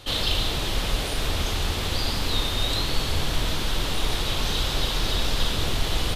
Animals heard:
Eastern Wood pewee, Mourning Warbler, Ovenbird